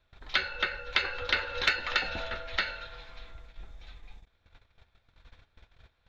Shaking Gate (slowed)
Shaking a metal chain link gate. SonyMD (MZ-N707) Slowed down in Sound Forge to sound BIGGER.